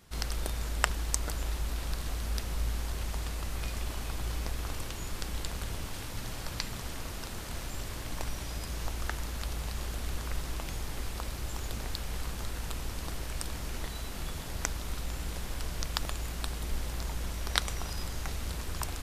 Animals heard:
Black-capped Chickadee, Black-throated Green Warbler, Hermit Thrush